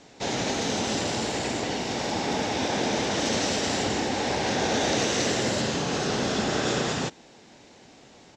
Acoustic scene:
street